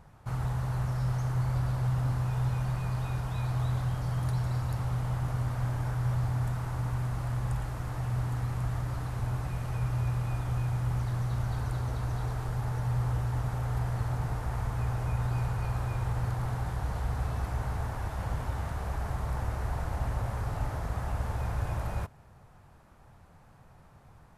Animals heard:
American Goldfinch, Tufted Titmouse, unidentified bird